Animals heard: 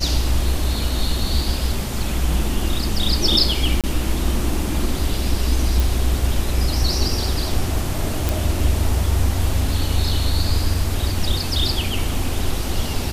Black-throated Blue Warbler, Chestnut-sided Warbler, Mourning Warbler, Red-eyed Vireo, Yellow-rumped Warbler